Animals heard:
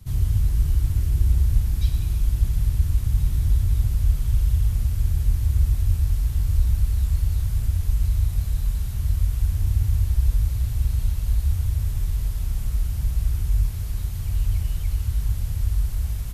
Rock Wren